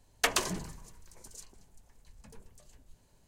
Somewhere in the fields in belgium we found a big container with a layer of ice. We broke the ice and recorded the cracking sounds. This is one of a pack of isolated crack sounds, very percussive in nature.
crack, ice, break, percussive, crunchy